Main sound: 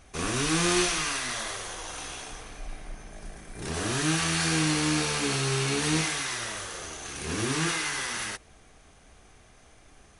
chainsaw